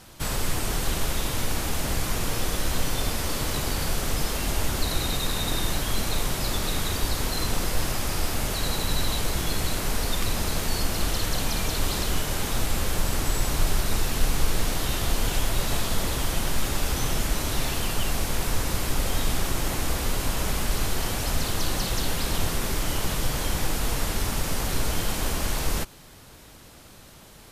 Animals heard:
Blue-headed Vireo, Brown Creeper, Golden-crowned Kinglet, Northern Waterthrush, Winter Wren